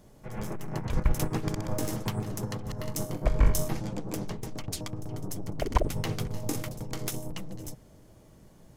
Drumloop with gong (in pain)
remix of 'drumloop with gong' (also available), not so static anymore.
drums, glitch, loop, mangled